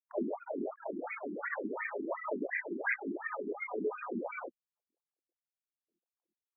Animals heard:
Bronze-winged Parrot